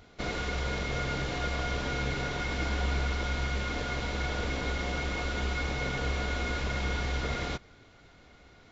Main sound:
fan